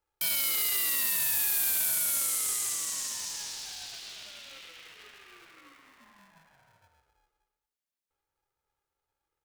Noisy Neighbour 1
rising, sound-effect, riser, sweeper, sweep, sweeping, effect, fx